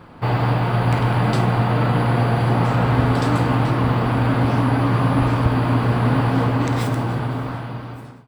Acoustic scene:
elevator